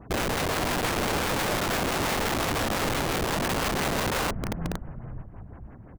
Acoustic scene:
subway